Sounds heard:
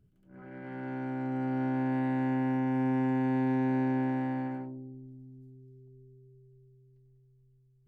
bowed string instrument, musical instrument, music